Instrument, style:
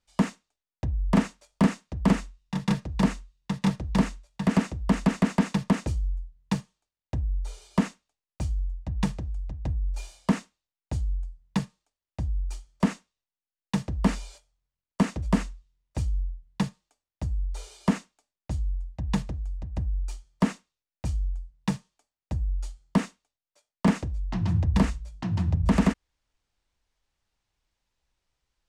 drum kit, funk